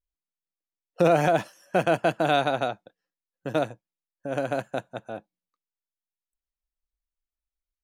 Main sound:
laughter